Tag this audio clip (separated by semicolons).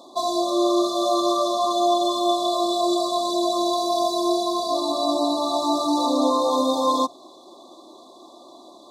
breakdown; adadgio; trance; strings